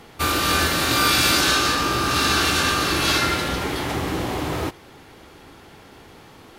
Smaller bench saw with wood dust extractor
I recorded these sounds whilst repairing a theatrical doorbell box. I used my old Edirol R09.
bench-saw, carpentry, saw, Industrial, electrical-machinery, wood-dust, extractor, sawdust